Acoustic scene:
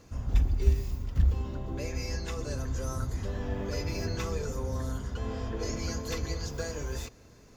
car